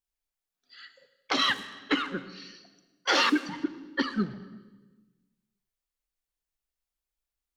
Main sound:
cough